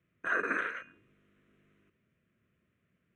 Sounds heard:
dishes and pots and pans, domestic sounds and home sounds